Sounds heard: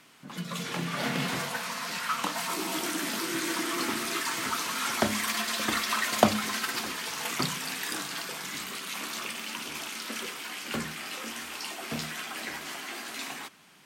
footsteps, running water, toilet flushing